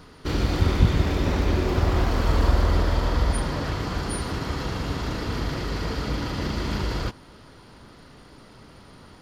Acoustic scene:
residential area